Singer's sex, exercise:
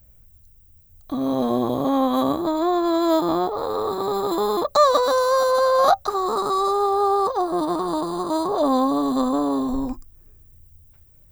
female, arpeggios